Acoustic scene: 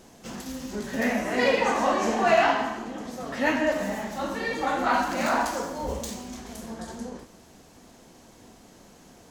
crowded indoor